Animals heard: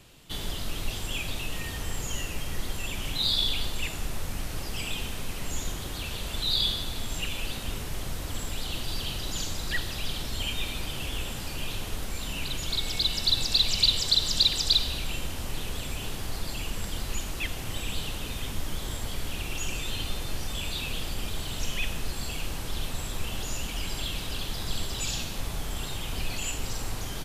American Robin, Blue-headed Vireo, Hermit Thrush, Ovenbird, Red-eyed Vireo, Unknown